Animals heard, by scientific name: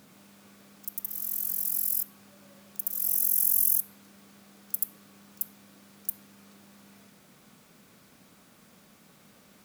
Orchelimum nigripes